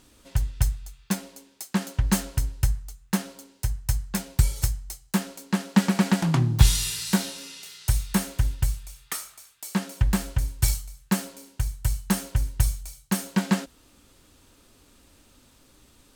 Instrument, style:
drum kit, rock